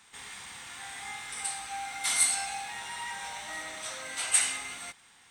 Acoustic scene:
cafe